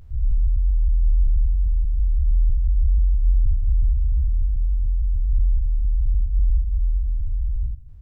Deep Dark Bass
I have created this bass out of my voice, it is pretty rough for ears if you have got a good headphones or repro. I had to widen it and make it sound more dynamically. Enjoy!
ambient, anxious, bass, cinema, dark, drama, dramatic, field-recording, filter, plot, psycho, sinister, spooky, terrifying, terror, thrill